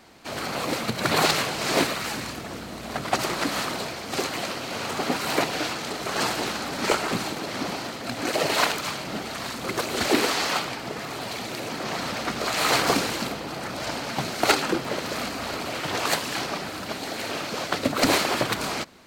Ocean waves hitting bow of moving boat.
Ocean water splashing against the bow of a slow moving boat on the open ocean in the Pacific Ocean near San Francisco.
boat, ocean, splashing, water-splashing